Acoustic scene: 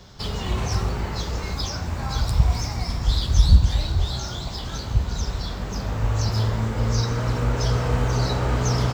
residential area